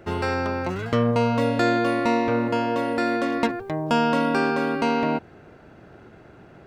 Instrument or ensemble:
acoustic guitar